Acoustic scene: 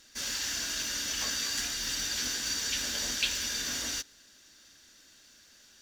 kitchen